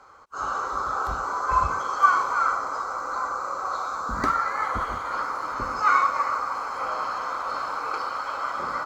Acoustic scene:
park